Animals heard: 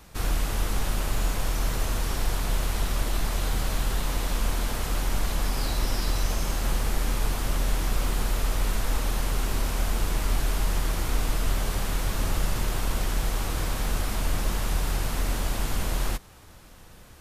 Black-throated Blue Warbler, Brown Creeper, Ovenbird